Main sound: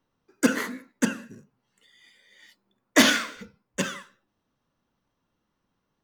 cough